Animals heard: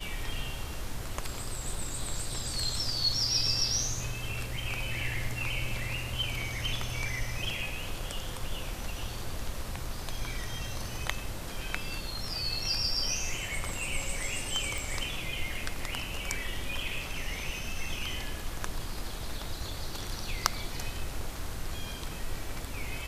Black-and-white Warbler, Black-throated Blue Warbler, Blue Jay, Dark-eyed Junco, Ovenbird, Red-breasted Nuthatch, Rose-breasted Grosbeak, Wood Thrush